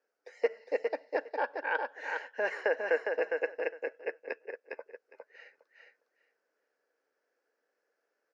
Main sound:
laughter